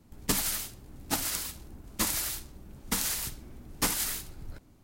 Straw Broom Sweeping Gentle
Sweeping the floor with a straw classic broom gently
broom, sweep